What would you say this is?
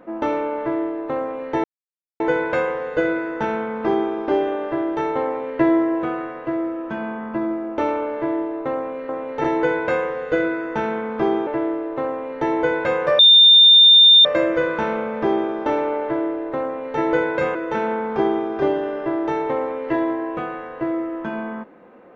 This is just a short loop you can use of me playing a song I wrote called "October Rose." It's kind of a sad feeling song. Eversole.
Horror, Game, October, Music, Haunting, loop, Piano, Video